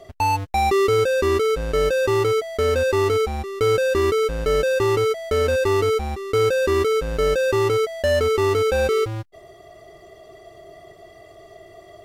8bit Music for Game
A loopable chiptune bit I made for a game jam. I hope someone finds it useful!
8-bit, arcade, chip, chipsound, chiptune, gameboy, retro, video-game